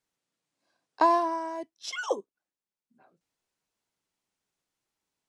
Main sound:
sneeze